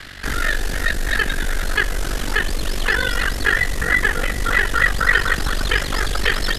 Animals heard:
Erckel's Francolin, Hawaii Amakihi